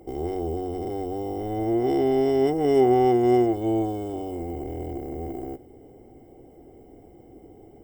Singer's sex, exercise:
male, scales